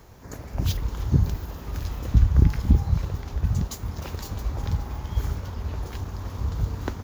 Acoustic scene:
residential area